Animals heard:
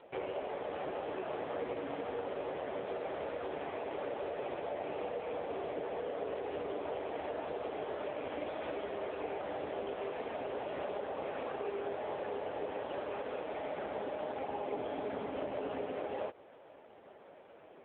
Wood Thrush